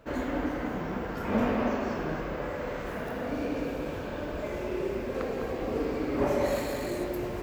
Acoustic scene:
subway station